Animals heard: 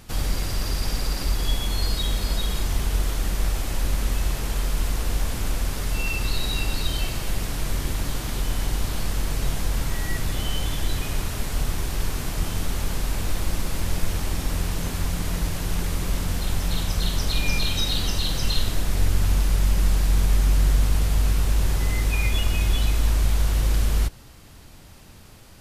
Dark-eyed Junco, Hermit Thrush, Ovenbird